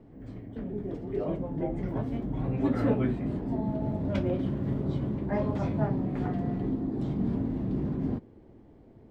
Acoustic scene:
elevator